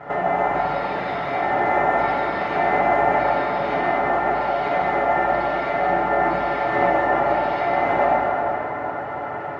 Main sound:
slide rail